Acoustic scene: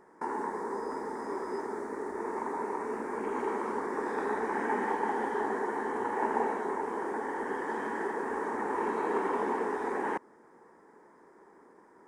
street